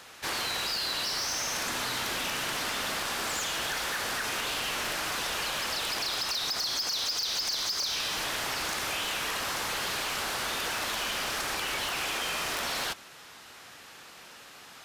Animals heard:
American Robin, Black-throated Blue Warbler, Ovenbird, Red-eyed Vireo